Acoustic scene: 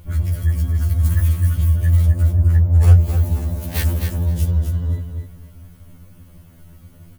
car